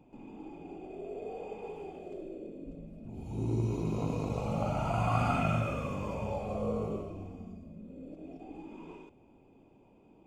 WIND - A breathy, wind-like voice sound is generated in real time by a formant synthesizer [1] driven by a physically-based glottal source [2], and controlled via planar mouse gesturing. The sound is played via a Indiana Line Th-230S loudspeaker mounted at the entrance of a 10-meter pipe (diameter 30 cm). At the exit the synthetic voice is echoed by a real human male voice. Sound is captured by a Beyerdynamic MCD-101 omnidirectional digital microphone placed in the middle of the tube. -------- references -------- [1] Provided with the Snack package by TMH-KTH, Stockholm. [2] C. Drioli, "A flow waveform matched low-dimensional glottal model based on physical knowledge", in The Journal of the Acoustical Society of America, vol. 117, n. 5, pp. 3184-3195, 2005.